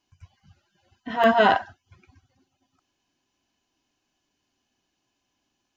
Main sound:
laughter